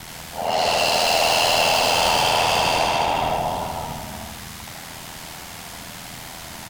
breathe out (6)
A single breath out
Recorded with AKG condenser microphone M-Audio Delta AP
human, air, breathing, breath